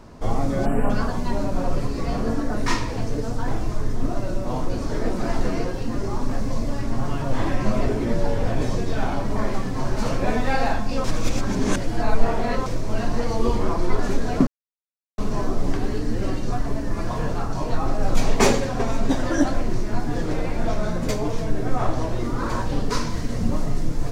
Mono recording of a Tim Horton's coffeeshop in Toronto.
crowd, ambiance, cafe, coffeeshop, murmur, field-recording, conversation